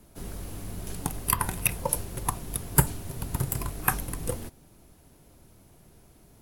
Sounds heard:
keyboard typing